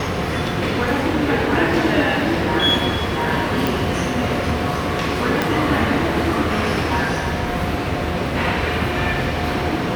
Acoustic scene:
subway station